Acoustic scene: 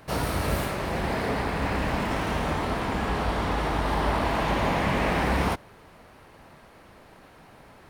street